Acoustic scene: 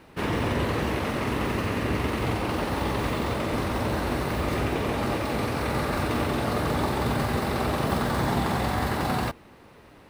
residential area